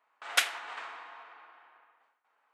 JBF AntExplode
An ant explodes. A percussive, processed sound.
crack, manipulated, manipulation, percussive, processed, rhythmic, snap